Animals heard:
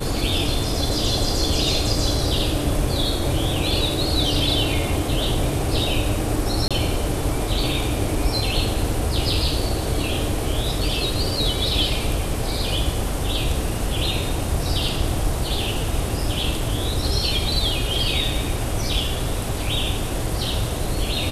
Ovenbird, Red-eyed Vireo, Veery